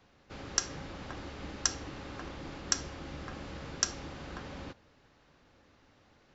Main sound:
valve